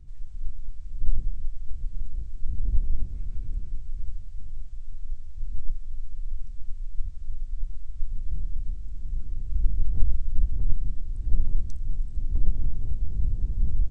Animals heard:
Band-rumped Storm-Petrel